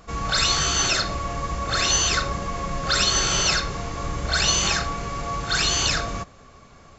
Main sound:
slide rail